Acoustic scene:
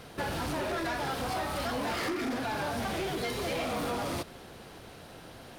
restaurant